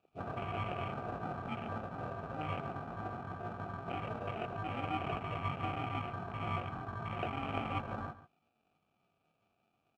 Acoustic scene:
car